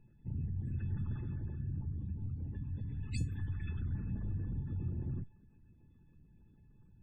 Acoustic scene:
car